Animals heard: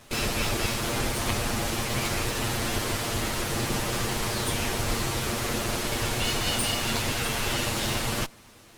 Bronze-winged Parrot